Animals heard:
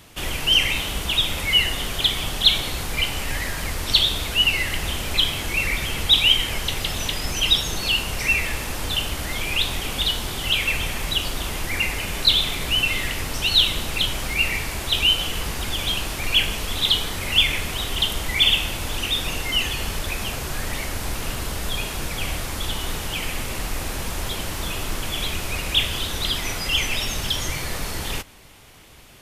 American Robin, Black-headed Grosbeak, Hermit Warbler